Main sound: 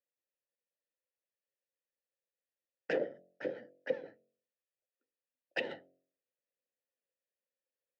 cough